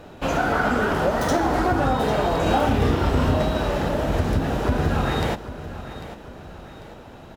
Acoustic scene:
subway station